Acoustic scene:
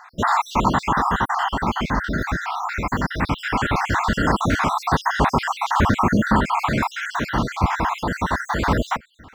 street